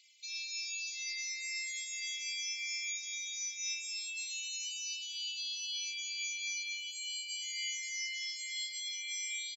glass chimes loop
Loopable piece of bowed glass sounds pitched C D E F# G# A# (6-TET scale).
chimes, bowed-glass, magic, fairy, singing-glass, loop, dream